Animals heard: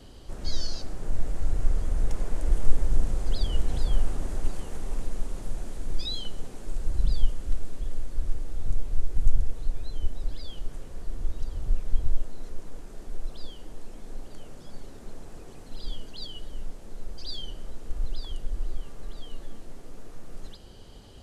Hawaii Amakihi